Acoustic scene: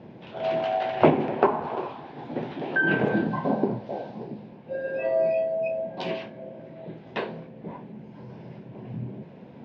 elevator